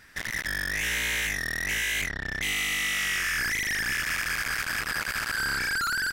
Mute Synth Modulated HighPitch 001
I recently bought a 'mute synth'.
Calling it a synth is a bit over the top. I would call it a noisemaker.
Due to the way this thing is 'controlled' sounds are unpredictable and hardly ever reproducible. Best to just play with it and record, and then cut the good bits.
The mute synth contains 2 oscilators. The user's hands (preferably with wet or moist fingers) act as bridges between points in the circuit. In certain positions it is possible to get the oscilators to modulate each other, as well as a variety of other effects which all are difficult to control and impossible to replicate!
beep, blip, electronic, lo-fi, modulated, mute-synth, noise, noise-maker, pulse, shriek, square-wave